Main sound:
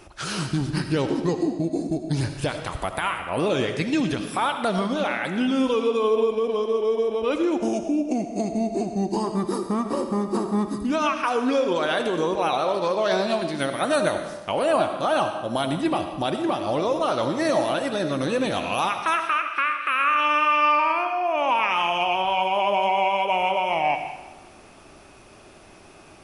laughter